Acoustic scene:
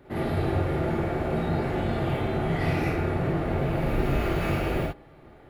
elevator